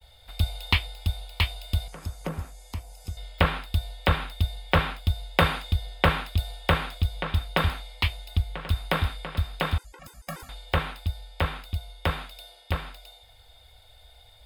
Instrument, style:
drum kit, rock